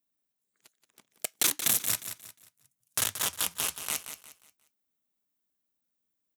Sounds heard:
packing tape and duct tape, domestic sounds and home sounds